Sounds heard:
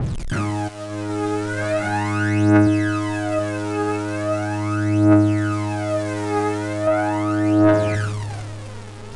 bowed string instrument, musical instrument, music